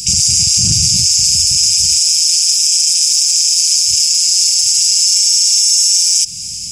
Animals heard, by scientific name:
Cicada barbara